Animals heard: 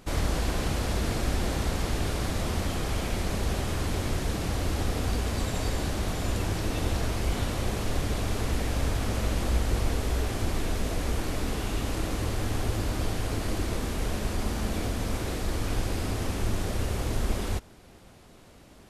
Song Sparrow